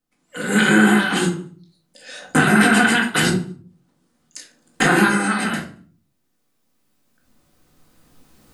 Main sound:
throat clearing